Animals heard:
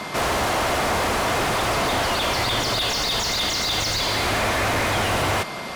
Ovenbird